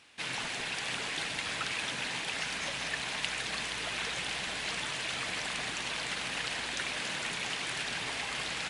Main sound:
stream or river